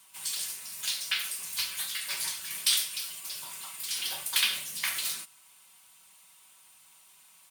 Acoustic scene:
restroom